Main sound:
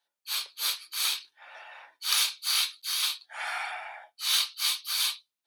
sniff